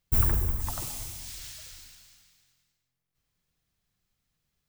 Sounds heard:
liquid